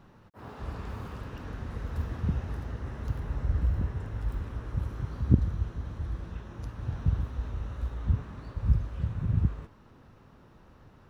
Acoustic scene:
street